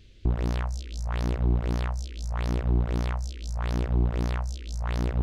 Saw Buzz
A little sound i made, going to use it for FL Studio growls, made in audacity and used phaser and wahwah filters. Use it for freeeeeeeeee